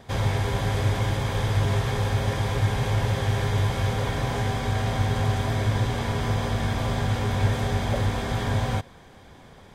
Machine,engine running - Boiler firing up
My home gas boiler firing up and heating the house. Sounds rather like an engine or a spaceship
Recorded on Zoom H6 with inbuilt XY mic
boiler, domestic, firing, gas, loud, machine, noise, running, up